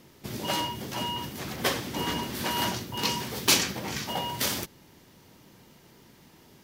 Bustling grocery store checkout
This is a mono recording of a busy checkout section of a supermarket here in the Midwest.
store, busy, supermarket, checkout, grocery, din, shop, cash, register, shopping, cash-register